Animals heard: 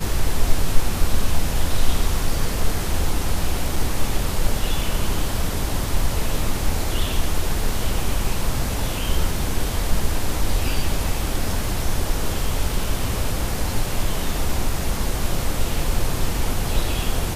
Red-eyed Vireo